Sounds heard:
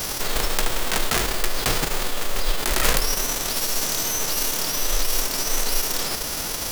bird, wild animals, animal